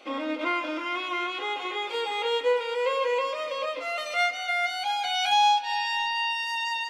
Baroque 06 - Scale Improvising (Take 2)
Baroque Phrases on Violin. Improvising on a Whole G Major Scale while Ornamenting. (AGAIN!)
Baroque, Improvising, Ornamentation, Phrasing, Scales, Trills, Violin